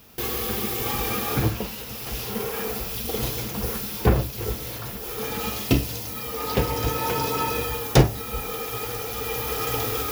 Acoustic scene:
kitchen